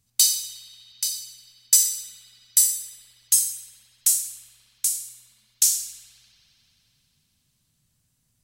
HH Closed
1983 Atlantex MPC analog Drum Machine close hi hat sounds
1983, analog, closed, drum, hihat, mpc